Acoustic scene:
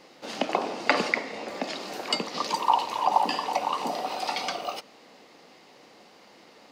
restaurant